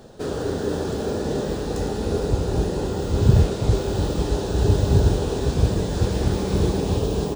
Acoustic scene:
elevator